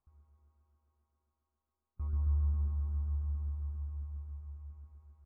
Spring Boing
A sound similar to a spring vibrating created using AniMoog for iOS.